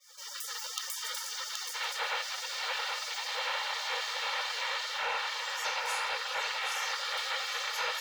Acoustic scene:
subway